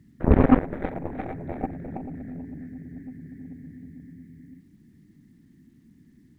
there is a long tune what i made it with absynth synthesiser and i cut it to detached sounds